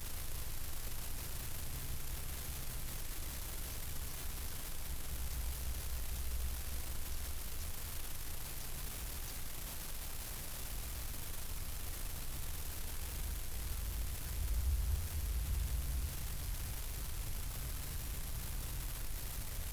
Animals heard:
House Finch